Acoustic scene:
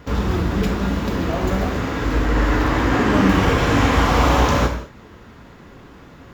street